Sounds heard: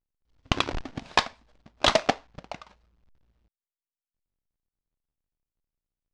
crushing